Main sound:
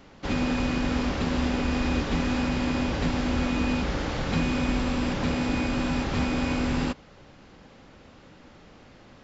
slide rail